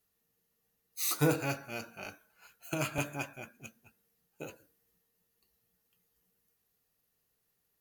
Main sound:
laughter